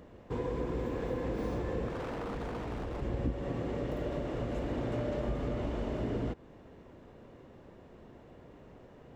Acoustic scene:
subway